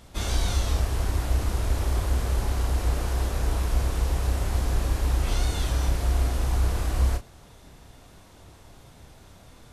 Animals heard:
Gray Catbird